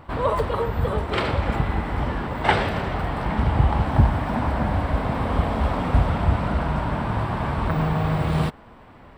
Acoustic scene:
street